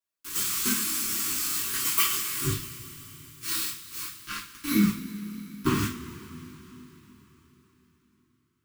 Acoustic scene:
restroom